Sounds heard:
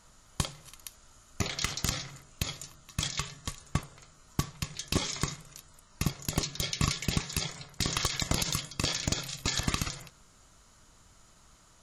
frying (food), domestic sounds and home sounds